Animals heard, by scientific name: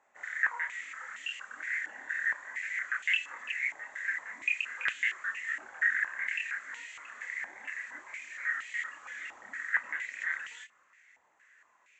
Boana bischoffi, Boana faber, Leptodactylus latrans